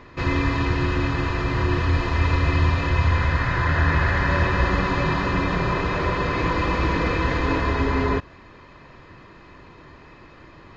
Day 6.
A mix of various sounds by JimiMod, utterly mangled and mashed together to create a trip down psychedelia's lonliest highway. Metal style. Random phrases shouted halfway through (at the beginning, at 3:00 and around 7:09).
Man this is long. Pure- 9 minutes and 57 seconds. All of it is worth a listen.
Uses these samples:
The bottles and cans idea was from a message JimiMod sent me- thanks, I didn't think I'd need it back then but now I realised I do.
Edited in Audacity.
This is a part of the 50 users, 50 days series I am running until 19th August- read all about it here.